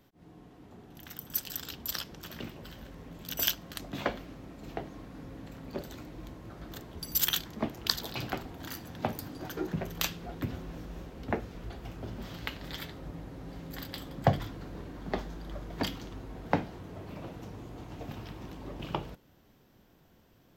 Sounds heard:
footsteps, keychain